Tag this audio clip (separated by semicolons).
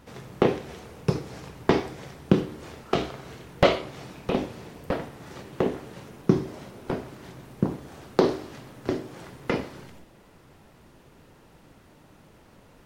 Footsteps; Walk